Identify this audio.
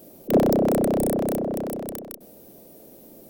Kicking-effect-5
Glitched percussion rhythmical effect
glitch-effect, glitch, 8-bit, rhythmic-effect, kicks